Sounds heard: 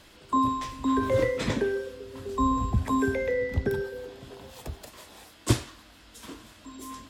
footsteps, keyboard typing, phone ringing